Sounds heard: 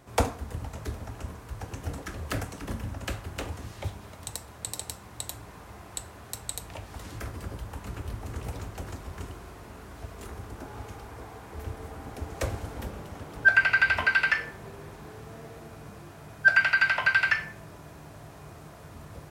keyboard typing, phone ringing